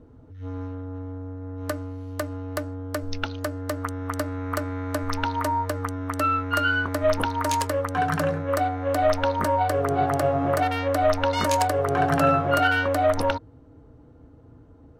wayside school orchestra
Created to sound like a bizarre orchestra with Seuss-esque instruments. Most 2-second segments are loopable, enabling each section to be called on a cue for a production of Sideways Stories from Wayside School.
Sounds used: